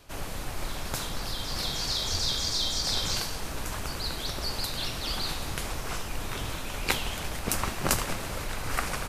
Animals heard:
Blue-headed Vireo, Common Yellowthroat, Ovenbird